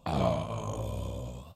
Tibetan Zombie Monk
Throat-singing like zombie growl
monk, moan, growl, undead, zombie, creepy, moaning, singing, throat, horror